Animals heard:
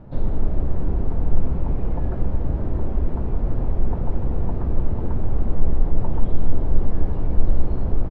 Black-throated Green Warbler, Red-eyed Vireo